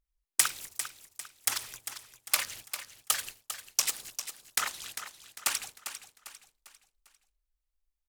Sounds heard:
splash and splatter, liquid